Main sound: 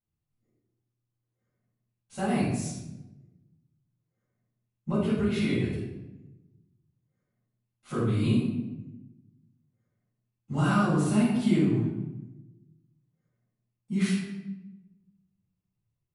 speech